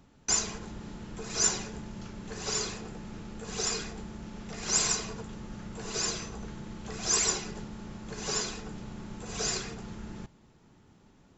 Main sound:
slide rail